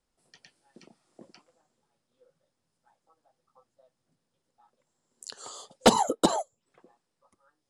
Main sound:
cough